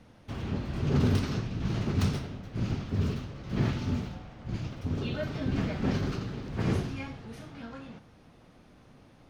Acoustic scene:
bus